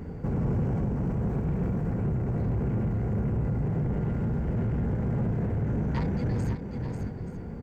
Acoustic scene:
subway